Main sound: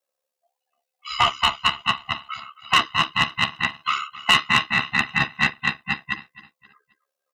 laughter